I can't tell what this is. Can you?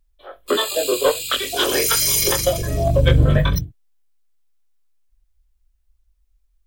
radio shudders6x
shudder, radio, sound-effect, grm-tools